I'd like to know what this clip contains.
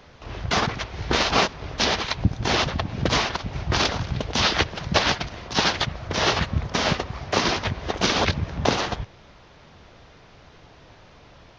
Walking in snow P1060897
Walking through slowly thawing snow